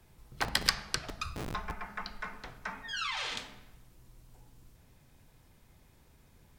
door open 1
A sound of a clattering door that also screeches.